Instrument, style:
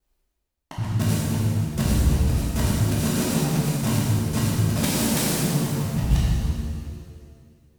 drum kit, rock